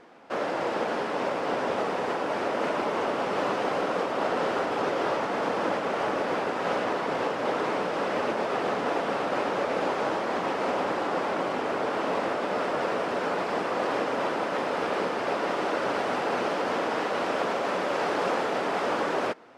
MAR OMAN
A close recording of small waves on a stoney beach in Oman. Nice crunch from the stones. (Mono 48-24; Rode NTG-2 Shotgun Mic/PMD 660 Marantz Portable Recorder.)
beach, dhofar, oman, waves